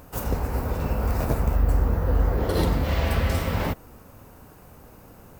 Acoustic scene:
elevator